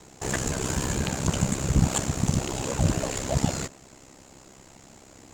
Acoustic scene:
park